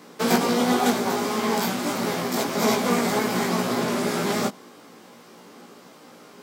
bees - a lot of them
The entrance hole of our bee hive. Quite busy bees, collecting pollen, at this special moment from the balsam near the fish ponds.
Set the Zoom H2 in front in 360° mode.
bee, beeflight, beehive, bees, buzz, buzzing, flight, fly, insect, naute